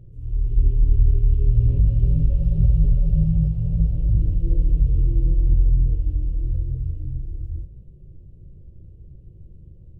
Signpost
2 oscillators, reverb.
Created with Psychic Modulation (Aethereal)
Mixed in Audacity
cavern, darkglitch, dark, fx, glitch, sound, ambient, effect, dusky, ambiance, gloomy, shape, sign, wave, raw, odds, sorrow, evil, soundscape, osc, scorn, darkness, modulate, post, dull, dismal, black